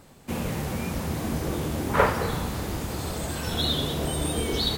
Recording of urban garden ambience. Fairly quiet, but lots of twittering birds. From 1.50 to 3.24 a plane comes in from distance and flies all the way past. Recorded on Zoom H1.